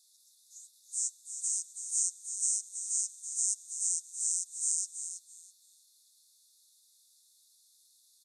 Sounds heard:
insect, wild animals, animal